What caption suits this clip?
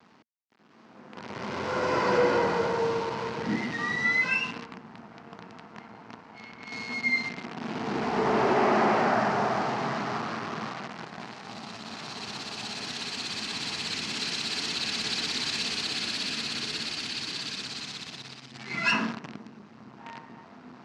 #5 Once upon a time in 'De Kanaalzone'
A mixture of transportation sounds: a truck driving by, a diesel locomotive coming to a halt, gas escaping from a valve, mechanical rattles...
rattle, Harbor, squeak, train, truck, traffic, transport